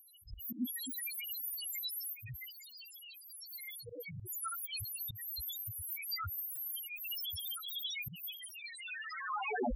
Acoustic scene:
kitchen